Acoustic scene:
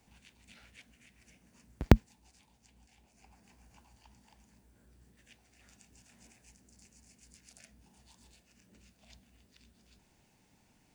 restroom